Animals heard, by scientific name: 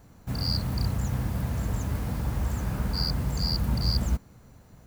Eumodicogryllus bordigalensis